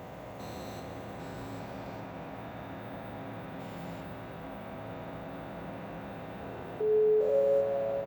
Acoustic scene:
elevator